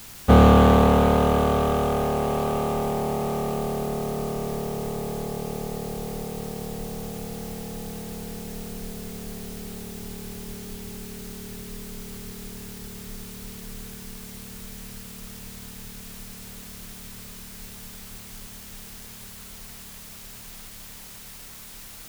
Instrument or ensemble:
grand piano